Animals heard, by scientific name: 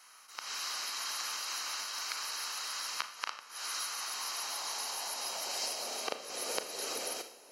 Tettigonia viridissima